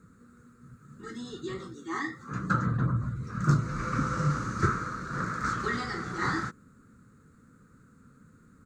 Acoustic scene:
elevator